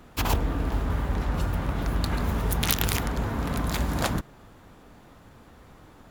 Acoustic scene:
residential area